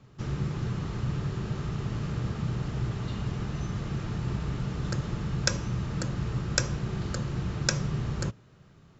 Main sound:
valve